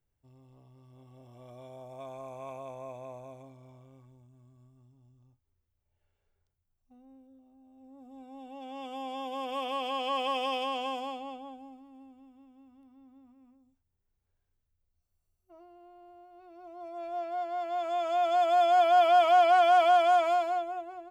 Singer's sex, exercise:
male, long tones